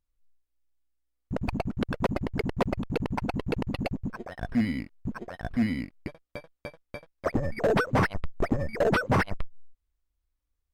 Loveing the Glitches
bending, circuit-bent, coleco, core, experimental, glitch, just-plain-mental, murderbreak, rythmic-distortion